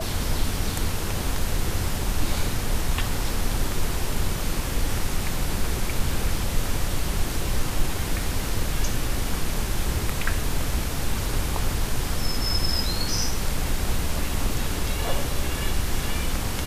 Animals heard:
Black-throated Green Warbler, Ovenbird, Red-breasted Nuthatch